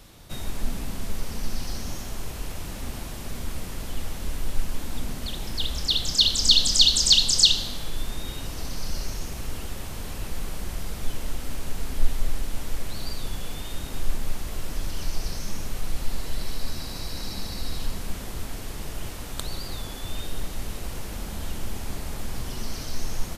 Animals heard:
Black-throated Blue Warbler, Eastern Wood pewee, Ovenbird, Pine Warbler